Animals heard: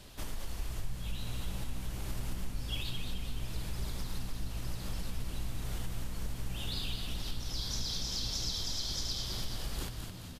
Ovenbird, Red-eyed Vireo